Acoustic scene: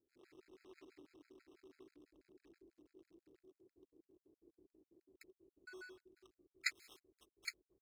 car